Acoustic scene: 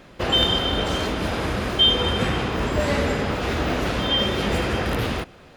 subway station